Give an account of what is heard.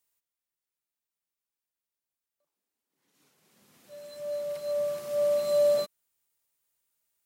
Sonic Postcard GemsEtoy Chiara
etoy, imagination, sonic